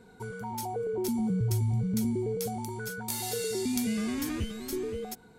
Some haunted drumming somewhere in space.
Made with Roland V-drums, Roland Handsonic and microKorg, recorded with WavePad.